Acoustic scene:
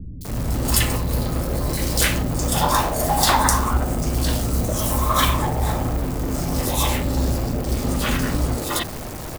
restroom